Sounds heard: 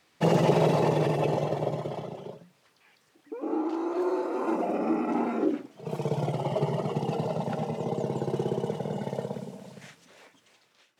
growling, animal